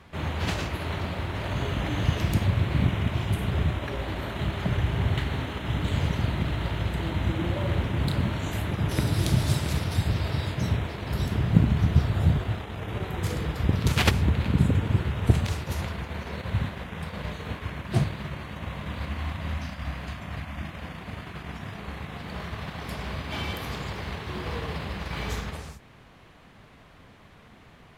Windy day with snow and occassional bird chirping, opening the windows and recording looking out from the window with sounds from the parking lot and a construction site nearby.
Recorded by Huawei Prime phone whch unfortunately made some sound crop itself in the last part. Recording date: 04.02.2019
sound, chat, corporate, construction-workers, construction, birds, chirp, noise, workers, winter, snow, kitchen, hum, parking-lot, water, wind, talking, field-recording, people, february, cars, ambience, snowy, construction-site, street, background, window, chirping